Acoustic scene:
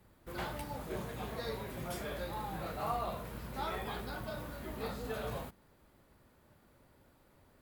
crowded indoor